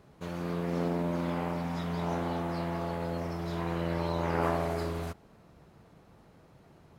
Propeller aircraft sound captured mid-afternoon on a
sunny day with birds in the background.